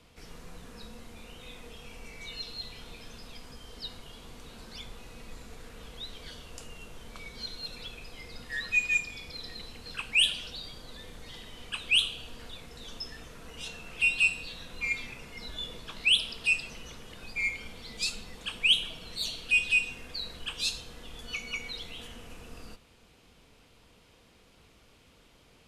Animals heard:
Apapane, Iiwi